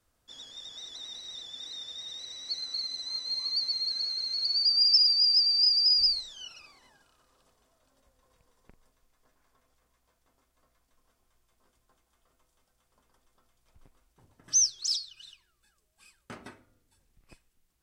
A teapot kettle whistling then taken off the stove.